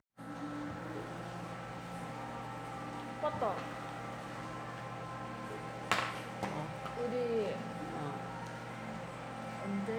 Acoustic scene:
cafe